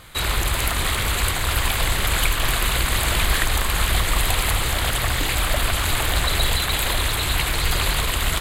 Regents Park - Water falls into stream
ambiance, ambience, ambient, atmosphere, background-sound, city, field-recording, general-noise, london, soundscape